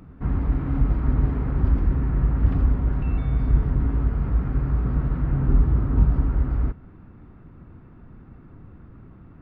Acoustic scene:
car